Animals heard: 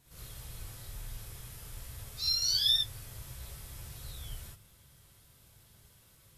Eurasian Skylark, Hawaii Amakihi